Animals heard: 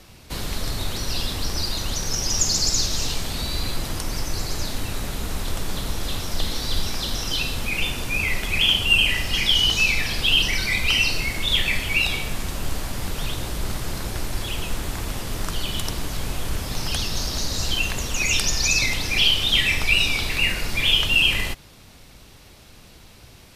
Chestnut-sided Warbler, Common Yellowthroat, Hermit Thrush, Ovenbird, Red-eyed Vireo, Rose-breasted Grosbeak